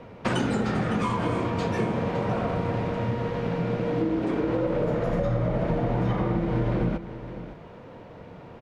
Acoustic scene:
elevator